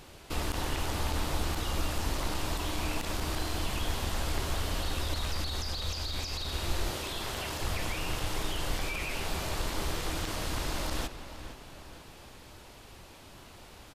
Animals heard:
Ovenbird, Scarlet Tanager